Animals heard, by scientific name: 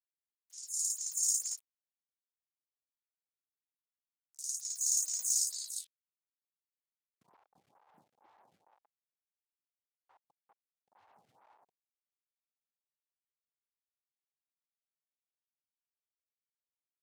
Chorthippus biguttulus